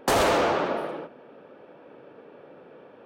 Lo Fi 12-bit Nova Gun Rounds Gunshots Shooter Shells Rifle Old Converter - Nova Sound
5, 8-bit, Guns, Sound, Shooter, bits, Nova, Cyber, Dark